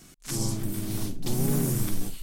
Alien Scientist 14
A strange and insect-like alien voice sound to be used in futuristic and sci-fi games. Useful for a robotic alien scientist, who are making you run all kinds of errands across the galaxy - only to build some strange kind of digestion device, or maybe a translator.
futuristic, games, videogames, gaming, Alien, Scientist, gamedev, sfx, indiegamedev, Vocal, Voice, Voices, gamedeveloping, Speak, Talk, videogame, game, indiedev, arcade, Sci-fi